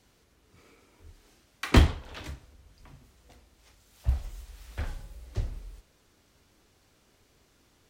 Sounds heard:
footsteps, window open close